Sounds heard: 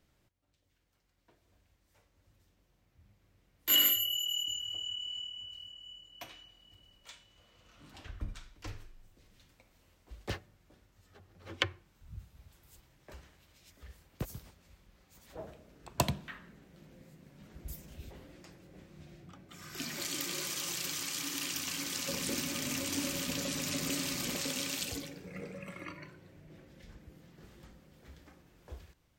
bell ringing, door open close, footsteps, light switch, running water